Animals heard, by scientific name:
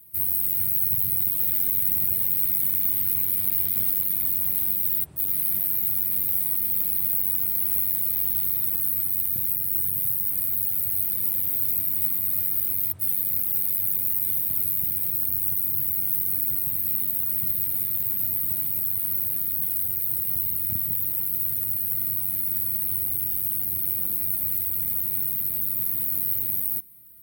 Roeseliana roeselii